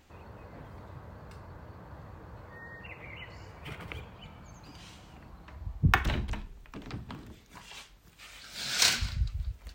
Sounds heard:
footsteps, window open close